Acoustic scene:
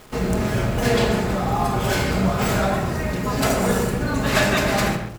restaurant